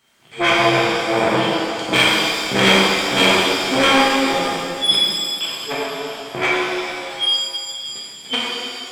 A feedback loop involving a contact mic and surface transducer!